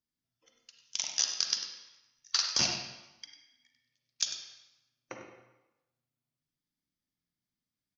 Using sellotape
Freemaster